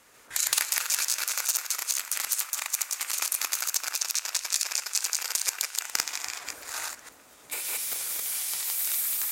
Shaking spray box and spraying
Shaking a box of paint spray and spraying.
a, box, graffiti, paint, shaking, spray, spraybox, spraying